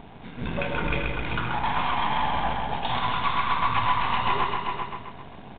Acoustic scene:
restroom